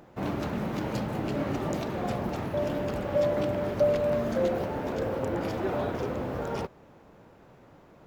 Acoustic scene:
crowded indoor